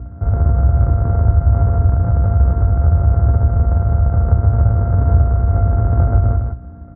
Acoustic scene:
residential area